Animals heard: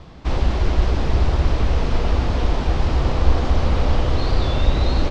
Eastern Wood pewee, Red-breasted Nuthatch